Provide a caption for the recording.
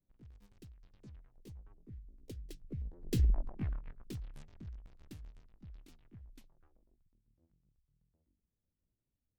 Synth Arpeggio Loop 18 - 130 bpm
Synth Arpeggio 01
Arpeggio Loop.
Created using my own VSTi plug-ins